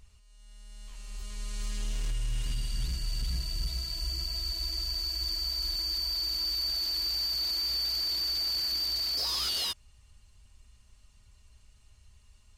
dub siren 15 1
A hoover pad that morphs into a shrill screech.
reverb, synthesized, scifi, dub, effect, siren, fx